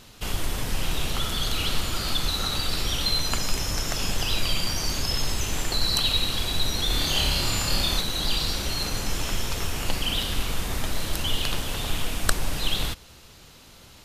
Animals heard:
Red-eyed Vireo, Winter Wren